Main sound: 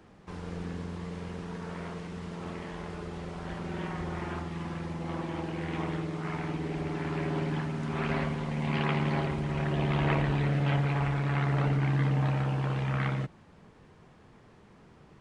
airplane